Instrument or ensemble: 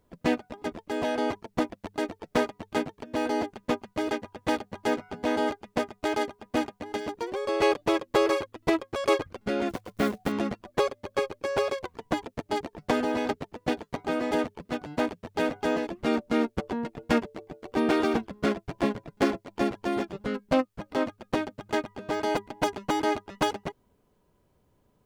acoustic guitar